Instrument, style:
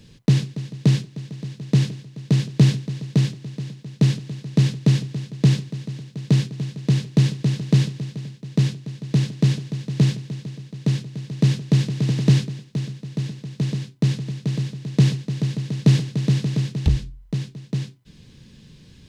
drum kit, rock